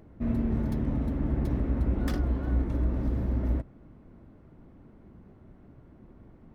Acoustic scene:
car